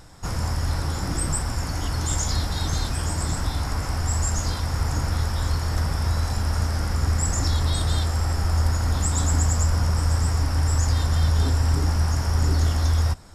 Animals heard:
Black-capped Chickadee